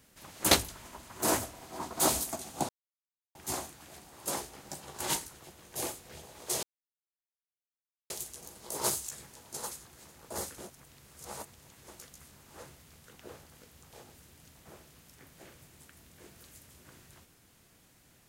Marching off
MS stereo direct to ProTools with 2 AKG 414 mics, focusrite pre-amps. Walking with boots on gravel around the mics and then off into the night. January in Provence - peculiar ambiance
crunch, feet, disappear, marching, night, distance, provence, gravel